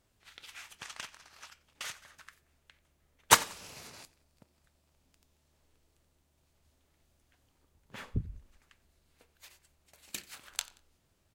Lights a candle light with a match
I light the candle light with a match in front of two microphones.
microphones 2 OM1(Line audio)